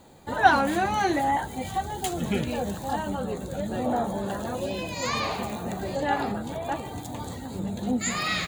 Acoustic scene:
residential area